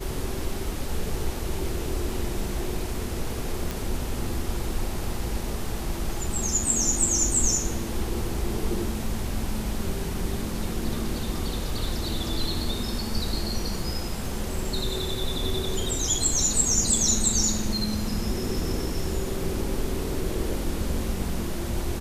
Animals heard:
Black-and-white Warbler, Ovenbird, Winter Wren